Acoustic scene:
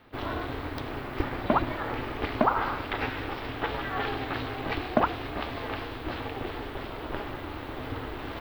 residential area